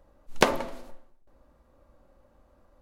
snd ImpactNormalWood05
metal impact of a wheelchair with wood, recorded with a TASCAM DR100
wood, impact, wheelchair